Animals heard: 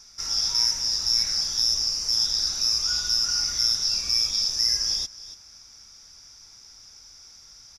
Gray Antbird, Hauxwell's Thrush, Thrush-like Wren, White-throated Toucan